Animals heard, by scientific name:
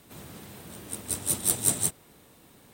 Chorthippus dorsatus